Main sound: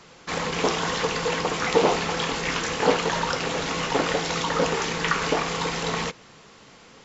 pump